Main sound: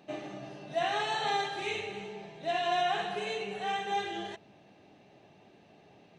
singing